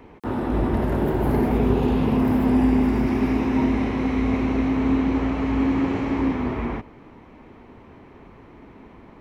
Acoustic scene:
street